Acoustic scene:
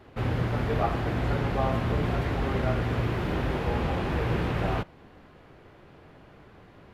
subway